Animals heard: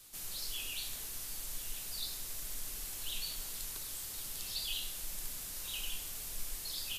Ovenbird, Red-eyed Vireo